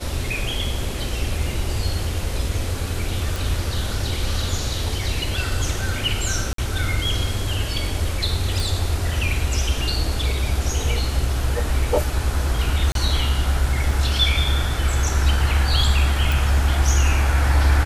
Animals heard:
American Crow, Gray Catbird, Ovenbird